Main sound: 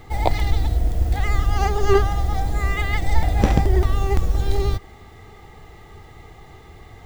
mosquito